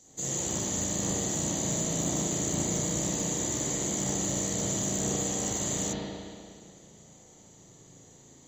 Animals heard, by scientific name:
Arunta perulata